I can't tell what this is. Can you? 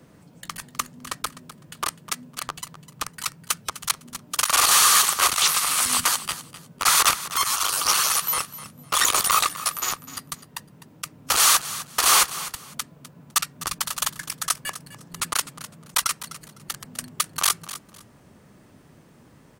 lisa crash
My Linux system crashed (first time!) and started doing some strange sounds.. it was strange because I wasn't playing music nor watching a video, maybe it's an alien transmission!
glitch, noise, recording